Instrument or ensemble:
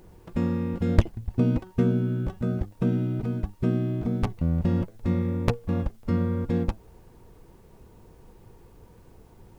acoustic guitar